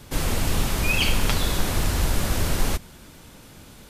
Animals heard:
Blue-headed Vireo